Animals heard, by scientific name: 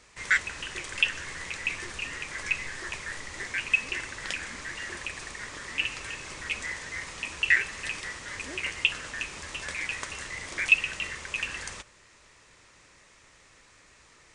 Boana bischoffi, Boana faber, Leptodactylus latrans, Sphaenorhynchus surdus